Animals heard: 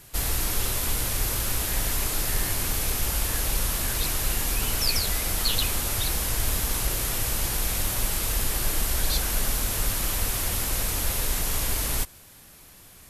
Eurasian Skylark, Hawaii Amakihi